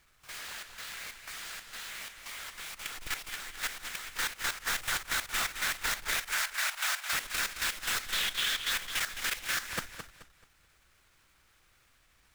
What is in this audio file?
acceleration brush
housework, house, cleaning